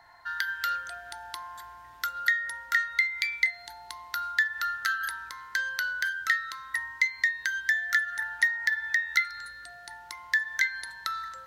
Dancing Ducks Music Box
This music box was once in my nursery as a baby. This is an edited recording of the song playing once and looping perfectly. I also have one of me winding it up and letting it play through. In the key of F major.